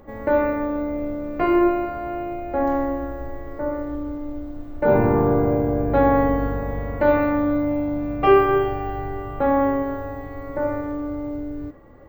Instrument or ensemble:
solo piano